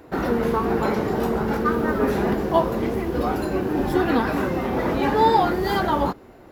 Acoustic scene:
crowded indoor